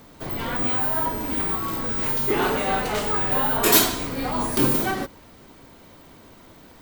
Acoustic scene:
cafe